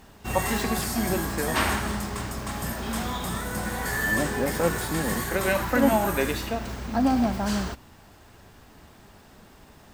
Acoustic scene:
restaurant